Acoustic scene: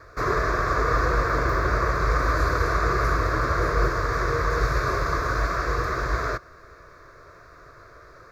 residential area